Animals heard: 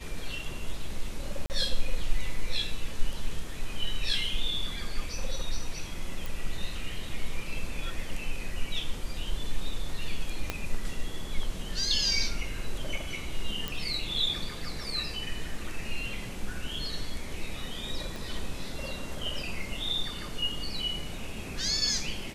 Apapane, Hawaii Amakihi